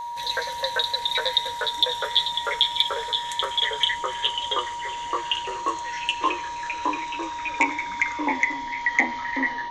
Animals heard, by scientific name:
Boana faber, Elachistocleis bicolor, Leptodactylus latrans, Physalaemus cuvieri, Scinax perereca, Sphaenorhynchus surdus